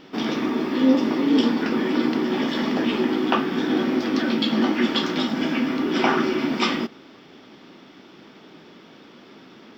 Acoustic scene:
park